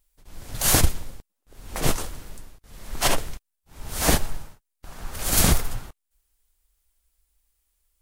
Footsteps in Snow
Field recording of footsteps in +1 foot of snow.